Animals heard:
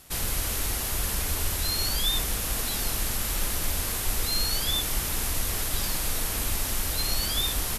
Hawaii Amakihi